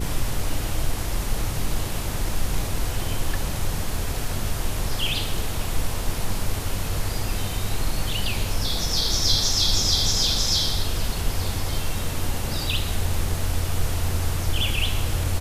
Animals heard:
Eastern Wood pewee, Hermit Thrush, Ovenbird, Red-eyed Vireo